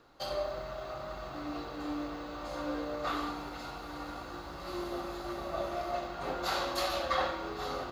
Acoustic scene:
cafe